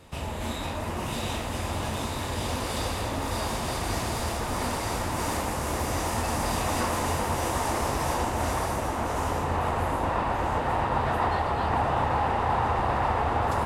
interior underground subway metro train several stations
interior, station, train, tunnel, light-rail, arrives, travel, travelling, underground, arrive, departing, departs, arrival, leaves, leaving, subway, field-recording, metro